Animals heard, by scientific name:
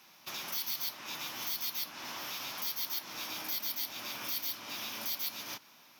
Pterophylla camellifolia